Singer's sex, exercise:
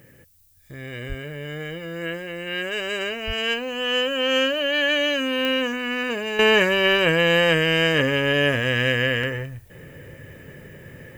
male, scales